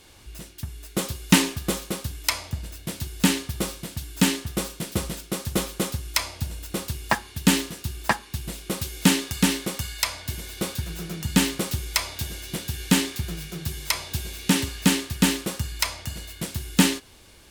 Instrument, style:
drum kit, afrocuban